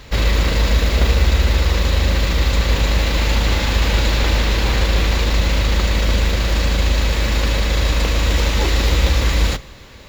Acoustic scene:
street